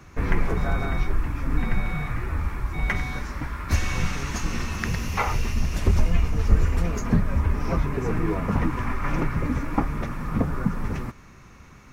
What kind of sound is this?
Recorded on bus 70 at Király street, Budapest.